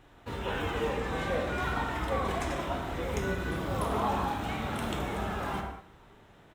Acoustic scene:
park